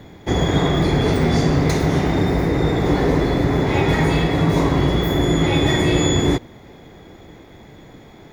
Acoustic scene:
subway station